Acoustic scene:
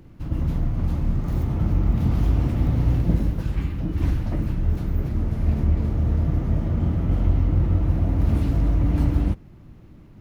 bus